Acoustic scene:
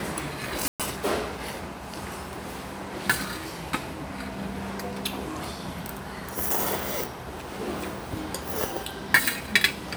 restaurant